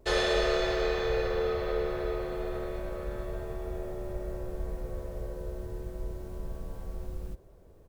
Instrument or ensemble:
clash cymbals